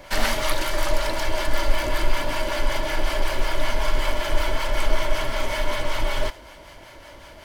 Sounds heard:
toilet flush, domestic sounds and home sounds